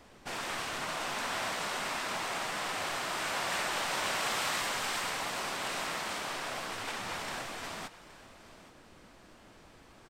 rough inconsistent waves
inconsistent beachbreak in Madeira
Recorded with Rode VideoMicro and Rodeapp in iPhone
atlantic, inconsistent, nature, sea, seashore, splash, tide